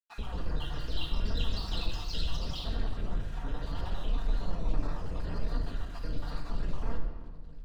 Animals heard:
Eastern Wood pewee, Mourning Warbler, Ovenbird, Pine Warbler